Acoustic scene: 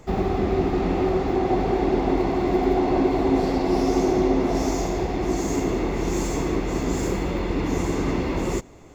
subway